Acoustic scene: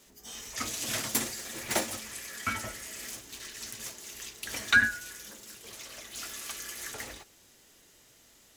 kitchen